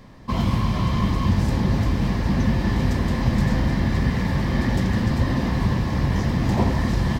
Field recording inside the quiet area on a dutch train.